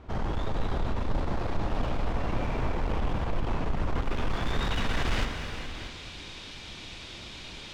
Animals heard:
Eastern Wood pewee, Red-eyed Vireo, Wood Thrush